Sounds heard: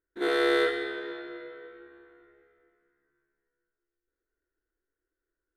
alarm